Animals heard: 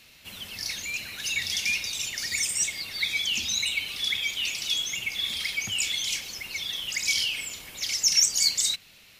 White-browed Robin-Chat, White-browed Sparrow-Weaver